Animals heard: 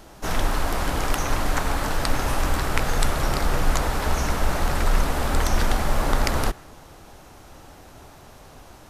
Red Squirrel